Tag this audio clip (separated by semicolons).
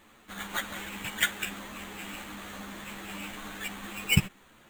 Australian; forest; birds; field-recording; bird; wagtail; willy; queensland; nature; wag-tail; birdsong